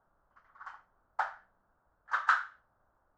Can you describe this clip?
Gun reload ambient 1
Simple reloading of a m9. Stereo and pretty roomy sound. Recorded with 2 rode condenser microphones.
surround, ambient, slide, 9mm, sound, fx, reload, gun, weapon, pistol